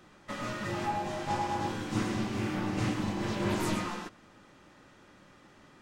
Sunny Cities and who they remind me off that I have been too in the past 5 years. Ambient Backgrounds and Processed to a T.
copy, rework, pads, backgrounds, heavily, distorted, processed, valves, glitch, tmosphere, atmospheres, saturated, paste, clip, cuts, ambient, soundscapes